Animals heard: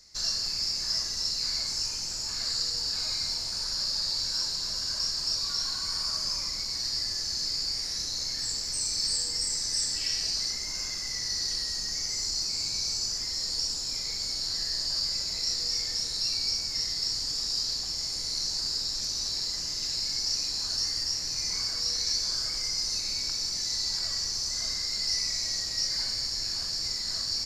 Black-faced Antthrush, Hauxwell's Thrush, Mealy Parrot, unidentified bird